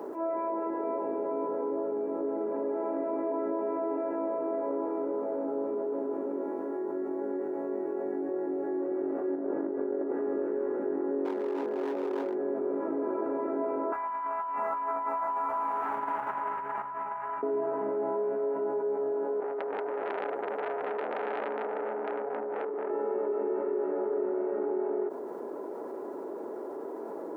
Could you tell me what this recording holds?
This sound or collaborations of other sounds was made using FL Studio 11 along with "Paul's Extreme Sound Stretch". Various VST's effects were applied to these sounds before stretching. This sound may or may not have been altered via stretching, panning, Equalization, Parametric EQ, Reverb, Delay, Distortion, Filtering/Lows/Highs/Mid's, Layering, chopping and many other sound manipulation techniques.
Extended version..
Elementary Wave 11v2